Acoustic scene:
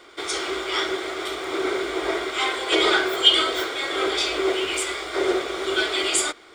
subway